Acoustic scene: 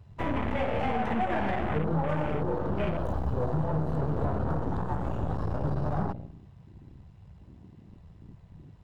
restaurant